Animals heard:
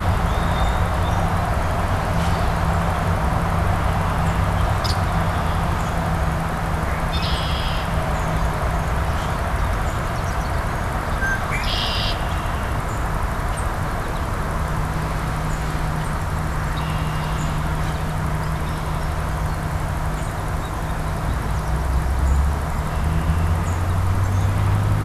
Red-winged Blackbird